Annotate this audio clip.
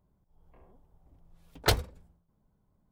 Car Door-Shut Creak PlymouthAcclaim Bulky
Car door creaking and shut
car, plymouth, door, shut, acclaim, bulky, creaking